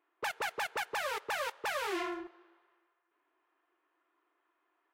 Dub Step/ Trap Siren loop
This is a dub step "Skrillex" type loop.
Dub, em, high, HipHop, instruments, kill, loop, loud, native, new, no, peaking, pitched, siren, Skrillex, song, sound, step, track, Trap, type